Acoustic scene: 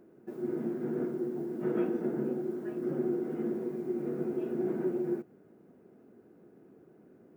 subway